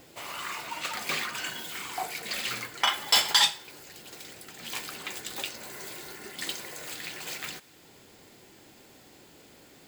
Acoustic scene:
kitchen